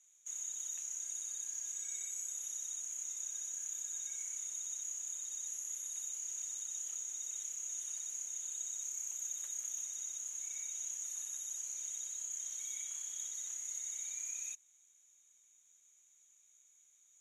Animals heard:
Long-billed Woodcreeper, Spot-winged Antshrike, Striped Woodcreeper